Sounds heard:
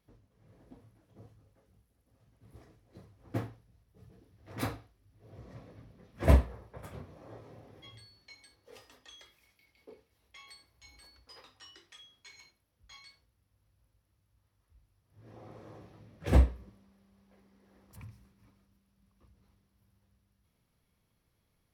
phone ringing, wardrobe drawer open close